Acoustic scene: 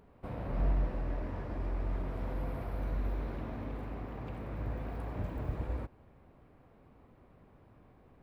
street